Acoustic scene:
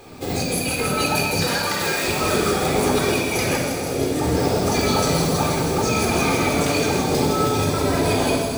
crowded indoor